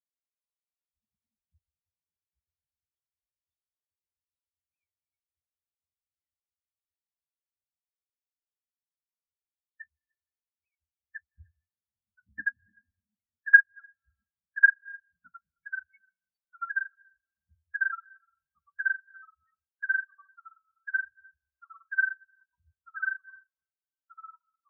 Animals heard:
Red-fronted Tinkerbird